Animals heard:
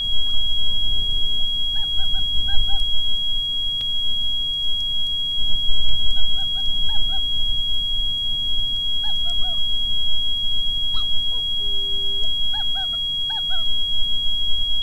Hawaiian Petrel